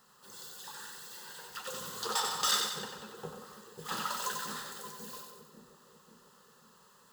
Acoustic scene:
kitchen